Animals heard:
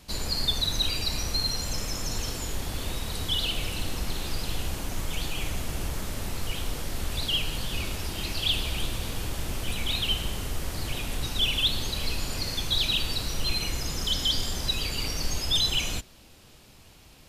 Black-throated Blue Warbler, Eastern Wood pewee, Ovenbird, Red-eyed Vireo, Winter Wren